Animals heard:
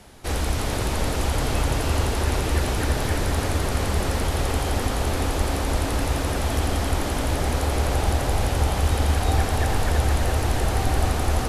American Robin